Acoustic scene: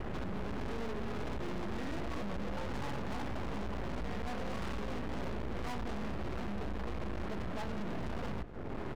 cafe